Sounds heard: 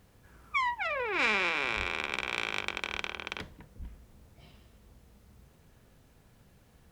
door, domestic sounds and home sounds